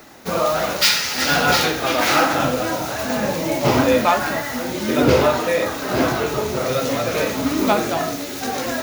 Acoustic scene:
restaurant